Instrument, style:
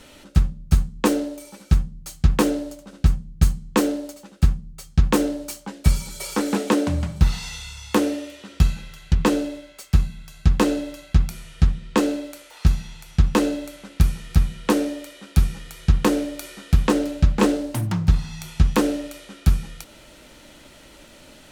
drum kit, rock